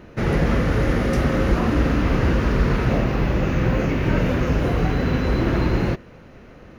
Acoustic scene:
subway station